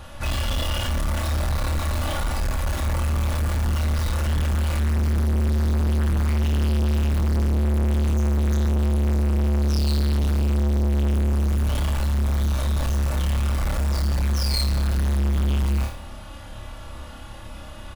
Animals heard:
Gray Catbird, Red-winged Blackbird